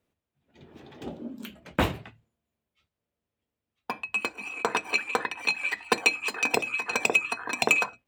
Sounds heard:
cutlery dishes, wardrobe drawer open close